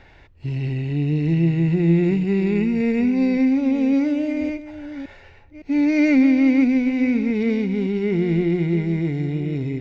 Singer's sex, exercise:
male, scales